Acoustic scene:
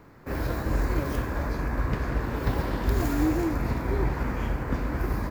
park